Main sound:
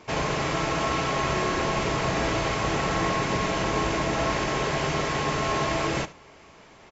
fan